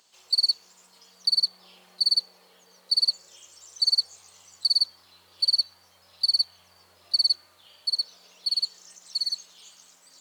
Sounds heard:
cricket, insect, wild animals, animal